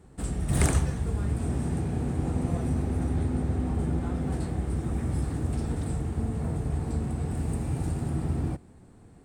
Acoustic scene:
bus